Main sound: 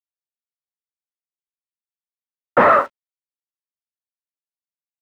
cough